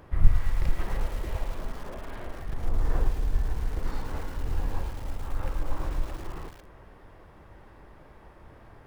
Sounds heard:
wind